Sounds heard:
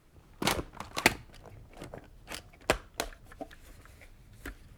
camera, mechanisms